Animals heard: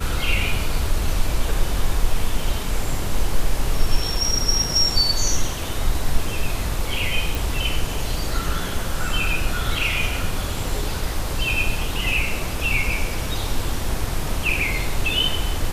American Crow, American Robin, Black-throated Green Warbler, Eastern Wood pewee, Red-eyed Vireo